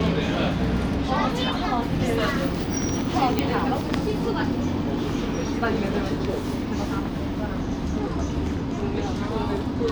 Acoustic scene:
bus